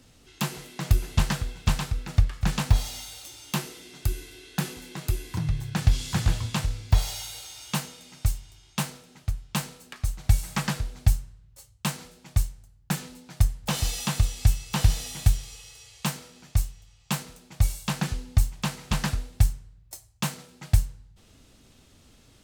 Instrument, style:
drum kit, funk